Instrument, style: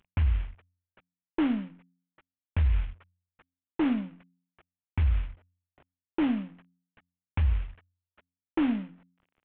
drum kit, rock